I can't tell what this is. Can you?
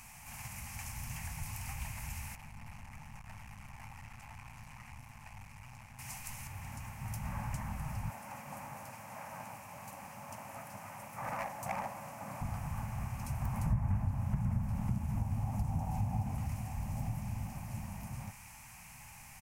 Thunder claps recorded in Alberta, Canada on August 29, 2013. This recording is edited from a single storm.